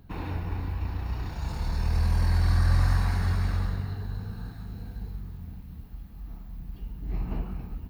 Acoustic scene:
residential area